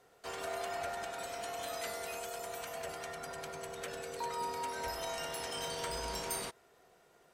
The Hourglass
I like to think of this sound as representing the story of someone, like Rip van Winkle, who falls asleep and wakes up many years.
Sounds used: